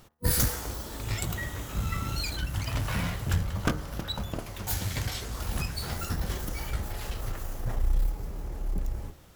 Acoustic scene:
bus